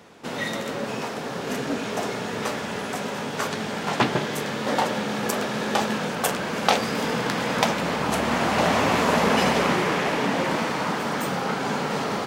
City Street Weekend
In a busy shopping & cafe street with families, a bus and other traffic passing by. Original recording with no post-processing.